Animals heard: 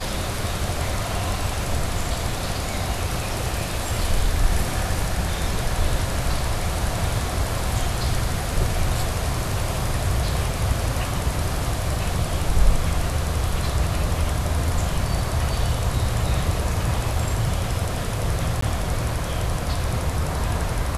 Red-winged Blackbird